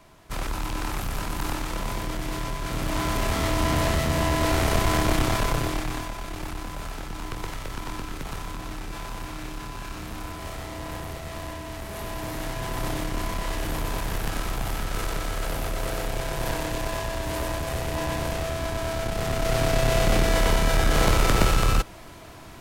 Еvil noise (fm mod)
automation underwent 17 parameters in the modulation matrix
synthesizer ToxicBiohazard (Image-Line)